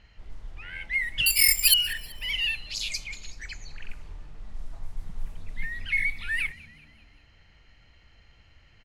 Birds singing in the middle of the spring.
singing, birds, ambience, nature, Bird, field-recording, forest, trees, spring